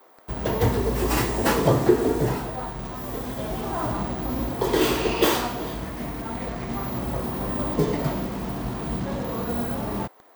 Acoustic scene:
cafe